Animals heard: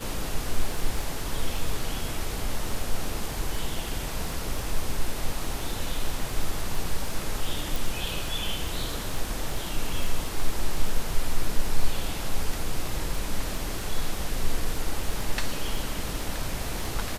Red-eyed Vireo, Scarlet Tanager